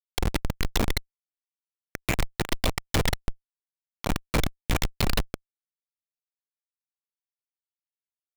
KEYPAD FAIL/OK
Attempts to enter the correct code into a door security keypad in a public building.
KEYPAD, DOOR, ERROR, SECURITY, CODE